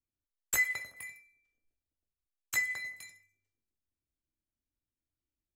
Dropping glass 2
A piece of glass being dropped, bouncing around.
Recorded with:
Zoom H4n on 90° XY Stereo setup
Zoom H4n op 120° XY Stereo setup
Octava MK-012 ORTF Stereo setup
The recordings are in this order.